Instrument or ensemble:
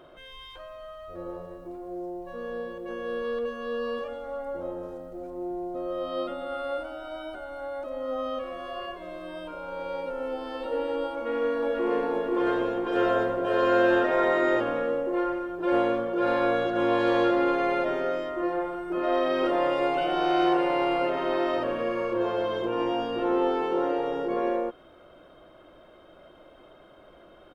wind octet